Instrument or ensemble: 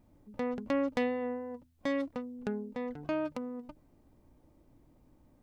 acoustic guitar